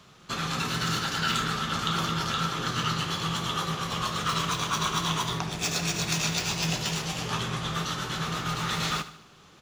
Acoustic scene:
restroom